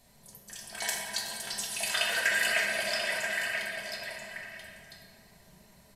A sound effect of a somebody peeing in a toilet